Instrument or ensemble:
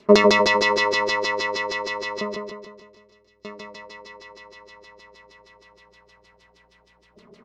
clavisynth